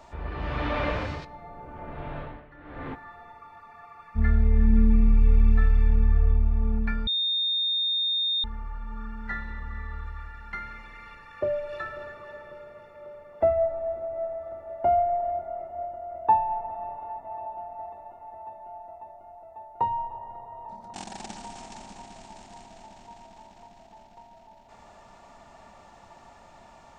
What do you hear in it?
Crazed and confused collection of sounds and noises to indicate confusion/dream sequence/desperation/madness. Some thematic linkage to Dark Ice Chords and Dark Piano